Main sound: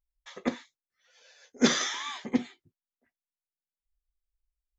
cough